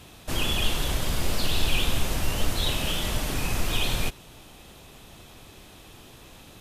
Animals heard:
Red-eyed Vireo, Tufted Titmouse